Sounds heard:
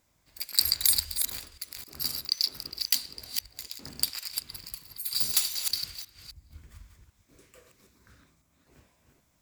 footsteps, keychain